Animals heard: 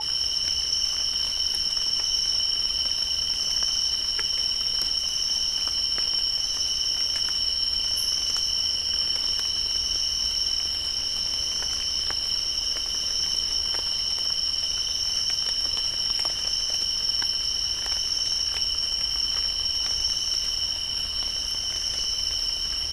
White-eared Ground-Sparrow